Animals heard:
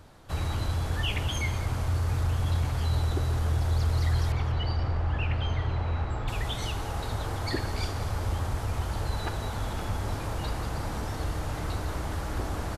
Black-capped Chickadee, Gray Catbird, Yellow Warbler